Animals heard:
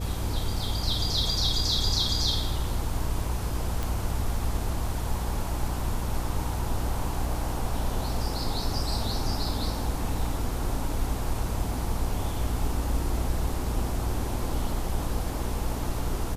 Blue-headed Vireo, Common Yellowthroat, Ovenbird